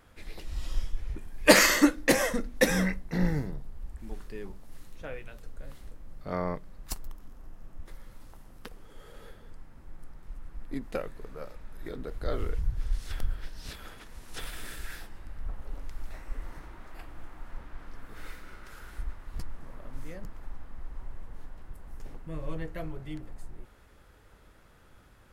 smoking on the balcony
bacit-tage-na-balkonu, balcony, field-recording, smoothie, taganje